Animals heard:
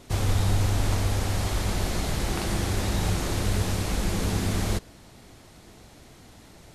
Eastern Wood-Pewee